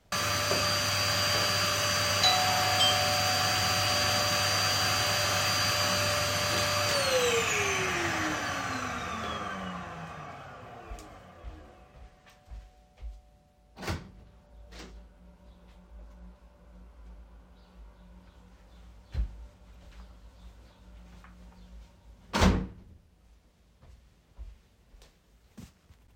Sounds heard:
bell ringing, door open close, footsteps, vacuum cleaner